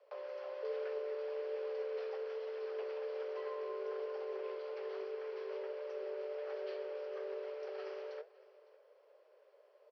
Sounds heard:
rain, water